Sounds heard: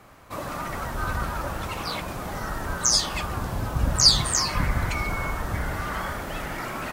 bird vocalization and bird call and bird song, bird, wild animals, animal